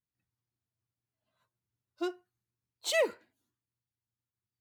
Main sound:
sneeze